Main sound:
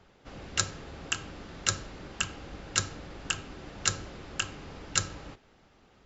valve